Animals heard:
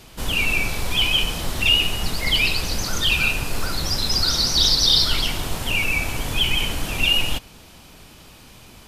American Robin, Yellow-rumped Warbler